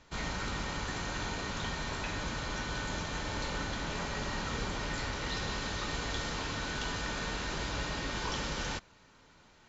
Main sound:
pump